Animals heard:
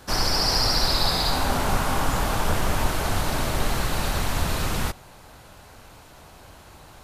Dark-eyed Junco, Pine Warbler